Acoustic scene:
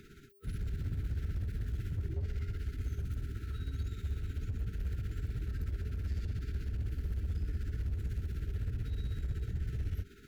subway station